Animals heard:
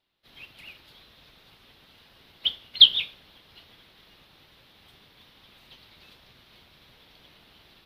Common Bulbul